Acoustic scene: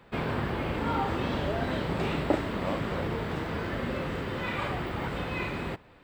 residential area